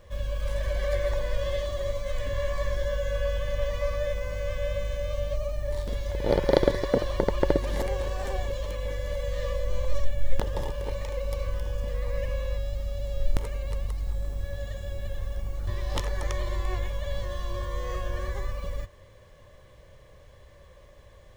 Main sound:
mosquito